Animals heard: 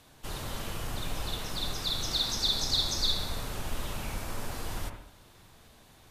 Ovenbird, Red-eyed Vireo